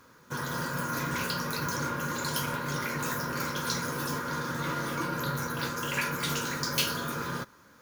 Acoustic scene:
restroom